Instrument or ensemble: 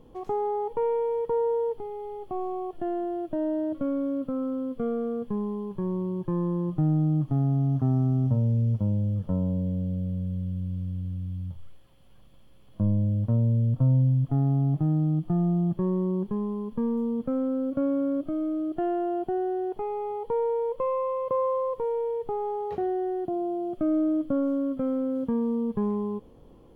electric guitar